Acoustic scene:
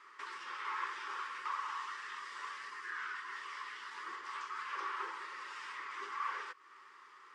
restroom